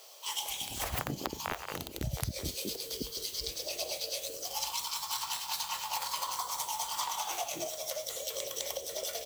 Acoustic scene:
restroom